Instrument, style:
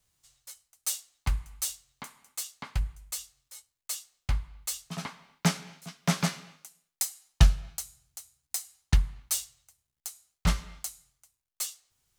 drum kit, reggae